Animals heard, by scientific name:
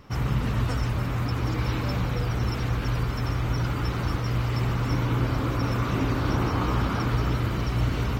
Ornebius kanetataki